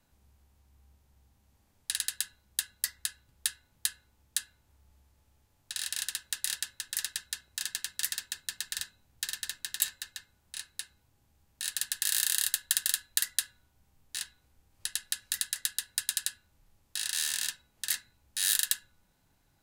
Bed Squeaking 01
A metal frame bed being leant on and sqeaking. Could be slowed down and modified to make cracking sounds.
bed, cracking, creaking, metal, squeak, squeaking